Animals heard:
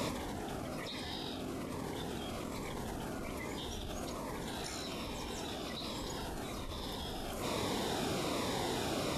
Common Grackle, Red-winged Blackbird